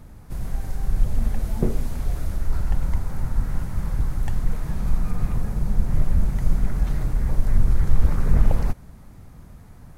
We record the sounds of some greenneck ducks, coots and other water birds in the "Aigüat". We could hear the airplanes and the roosters of our village.